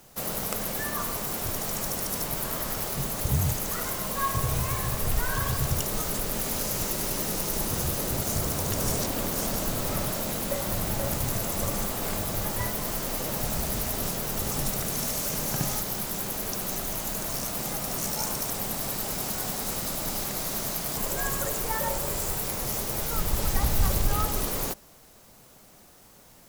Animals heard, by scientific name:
Arcyptera fusca